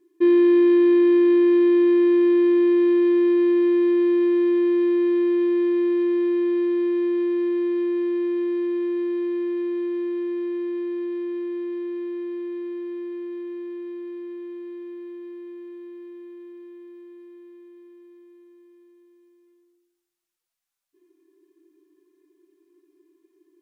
Dist Chr Dmin 2strs 12th
Fretted 12th fret on the D (4th) string and the 10th fret on the G (3rd) string. Down strum.
guitar, guitar-chords, lead, chords, distorted-guitar, distorted, lead-guitar, distortion